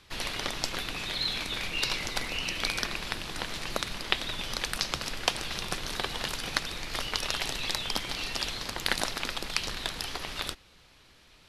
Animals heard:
Hawaii Akepa, Red-billed Leiothrix